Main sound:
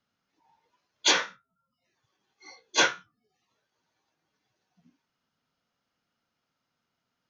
sneeze